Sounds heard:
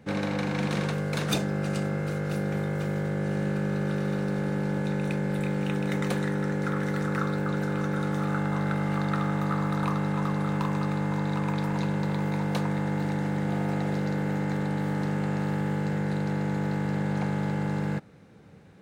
coffee machine